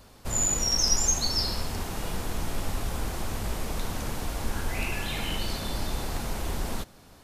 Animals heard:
Brown Creeper, Ovenbird, Red-breasted Nuthatch, Swainson's Thrush